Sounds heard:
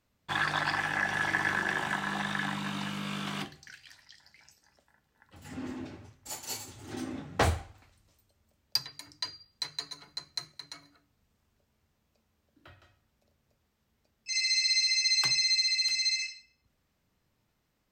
coffee machine, cutlery dishes, phone ringing, wardrobe drawer open close